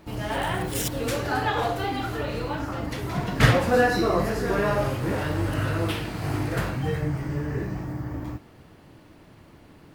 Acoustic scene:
crowded indoor